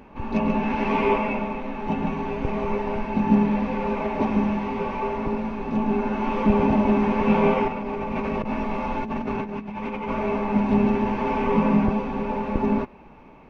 Contact Mic SDR Bridge Traffic Barrier 04
This is a collection of sounds gathered from the SDR Bridge in Newport, UK.
I had the chance to borrow a contact microphone from a very generous and helpful friend of mine.
Having not used one before, I could not believe the amount of micro sounds it picked up from my finger movements. Movements I couldn't even feel myself make. So I apologise in advance for the light tap every now and again. Still quite interesting to listen to and know where to scout for next time.